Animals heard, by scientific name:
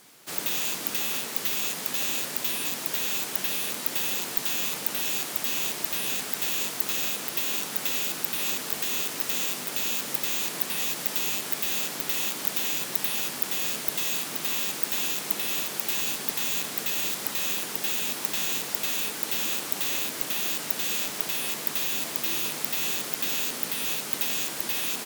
Isophya kraussii